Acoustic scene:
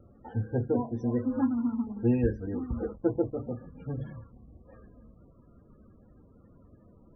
elevator